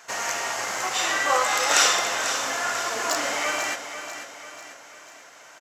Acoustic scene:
restaurant